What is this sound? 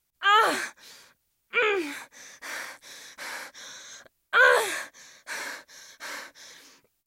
WIT3 - struggle
fear, scream, woman, frightened, human, persecution, pain, suspense, voice, female, hurt, breath, trouble, crime, trapped, cry, film, scared, breathing, girl, horror, struggle, tension, danger, gasp, threat